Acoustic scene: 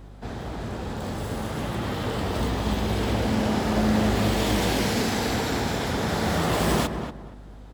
street